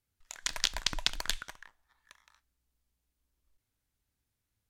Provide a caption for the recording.
Spray Paint Shake Slow Five
Shaking a spray paint can five times, slowly.